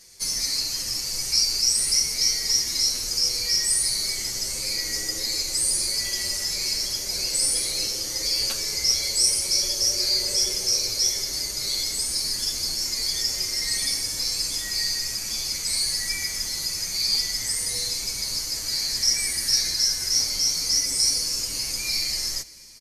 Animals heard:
Amazonian Barred-Woodcreeper, Gray Antwren, Little Tinamou, Spot-winged Antshrike, unidentified bird